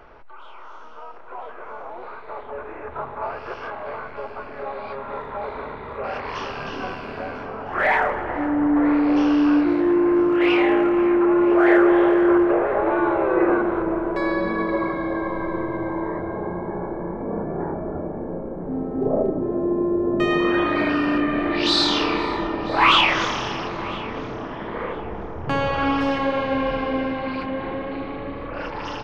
coma cluster [extract 2]
Strange voices and eerie sounds, guitars, flutes. An extract from Coma Cluster, an ongoing project. Part of my Strange and Sci-fi pack which aims to provide sounds for use as backgrounds to music, film, animation, or even games.